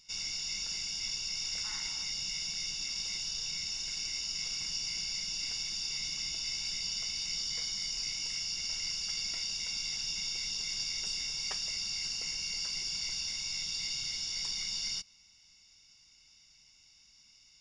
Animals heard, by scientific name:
Boana albopunctata